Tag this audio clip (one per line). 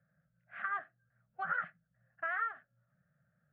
scream
yell
pain